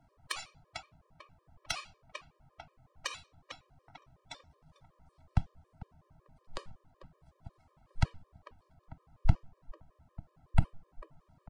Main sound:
hammer